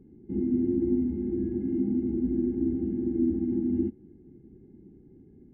Space ambience: ore mine, deep atmosphere, alien sounds. Hard impact sounds, mechanical screams. Recorded and mastered through audio software, no factory samples. Made as an experiment into sound design, here is the result. Recorded in Ireland.
Made by Michaelsoundfx.
ambience, space